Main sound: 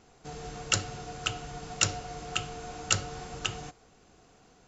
valve